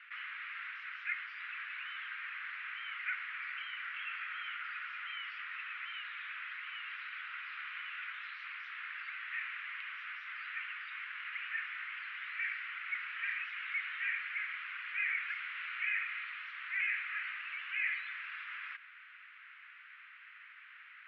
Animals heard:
Red-fronted Barbet, Tawny-flanked Prinia, White-bellied Go-away-bird